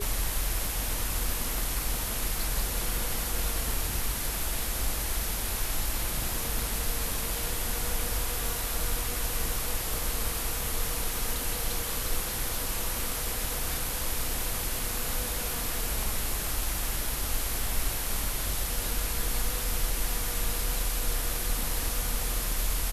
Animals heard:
Hawaii Amakihi